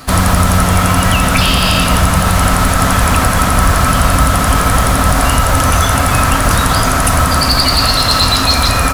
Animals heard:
Red-winged Blackbird